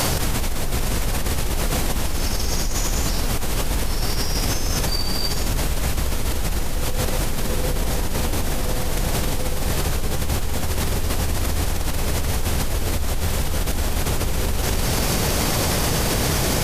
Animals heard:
Black-throated Green Warbler, Northern Parula